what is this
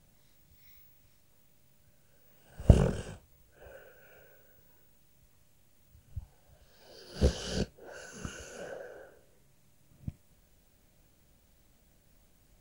rocco russa
my dog snoring
snore, dog